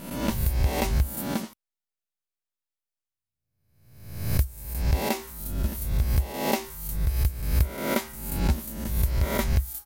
funky drum loops.84 bpm
drum loops,funky